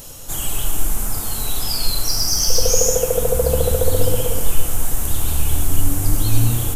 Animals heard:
Black-throated Blue Warbler, Eastern Wood pewee, Pileated Woodpecker, Red-eyed Vireo